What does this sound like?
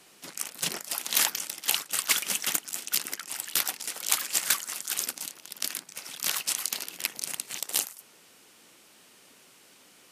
I put some tap water in a ziplock bag was swishing it around in my hand.